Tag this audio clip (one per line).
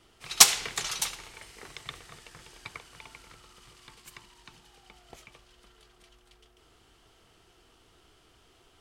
metal
off
switch
machine
clack